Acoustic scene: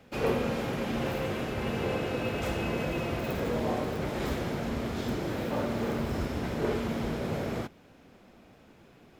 subway station